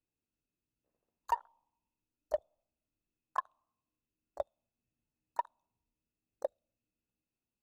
Me making a tick tock noise with my tongue.